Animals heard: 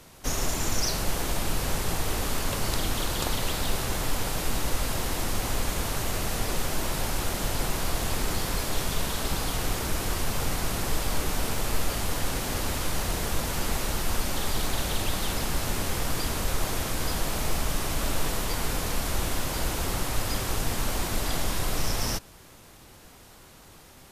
Northern Parula, Northern Waterthrush